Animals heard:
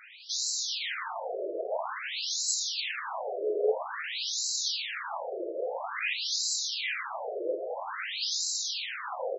White-tipped Dove